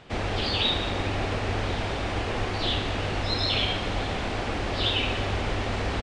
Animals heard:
Red-eyed Vireo